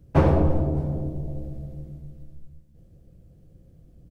Single hit on a small barrel using a drum stick. Recorded with zoom H4.
barrel, metal, percussive, single-hit